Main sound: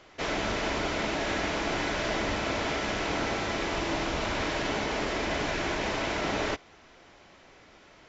fan